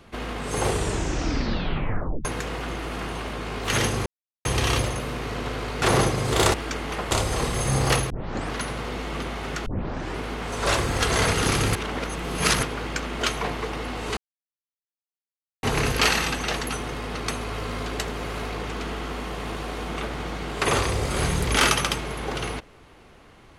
On April 4, 2017, the water main in front of my partner's apartment and my studio broke. While I was working on mixing a song in my studio I heard, almost FELT, a massive sound coming from outside. Lots of bass. It was such a cool sound that I just HAD to capture it. It was a "tamper," a tractor that was tamping the ground back down after the line had been repaired and the hole filled in.
I got two recordings of it; this is the second one. This recording has less bass and more of the mechanical sounds of the tamper itself.
Recorded on iPhone 6 Plus 128 GB